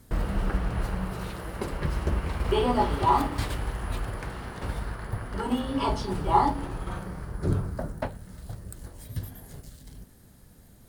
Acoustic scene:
elevator